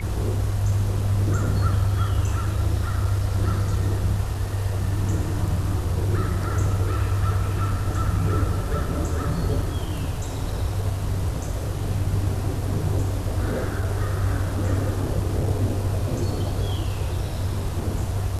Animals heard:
American Crow, Eastern Towhee